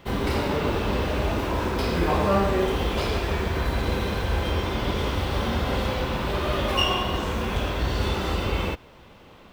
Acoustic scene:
subway station